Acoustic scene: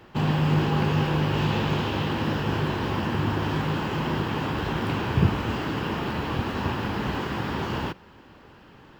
residential area